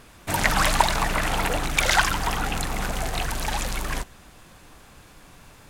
soft waves, traffic noise in background. Shure WL183 into Fel preamp, Olympus LS10 recorder. Bomarsund, Aland Island